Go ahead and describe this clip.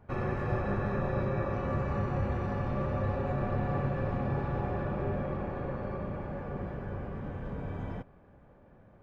A spacey soundscape I did in MetaSynth.